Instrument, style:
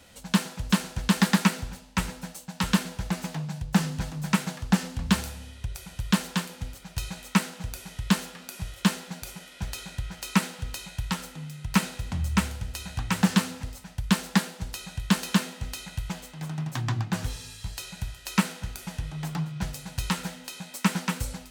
drum kit, latin